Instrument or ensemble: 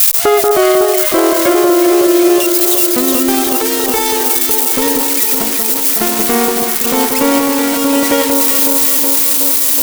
acoustic guitar